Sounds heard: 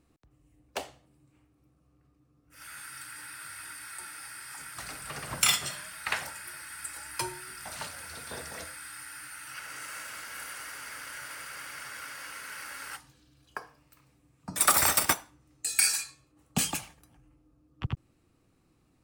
cutlery dishes, light switch, running water